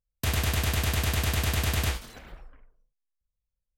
SCI-FI Weapon Burs (Dry)
Sci-fi style gun burst. Not a laser.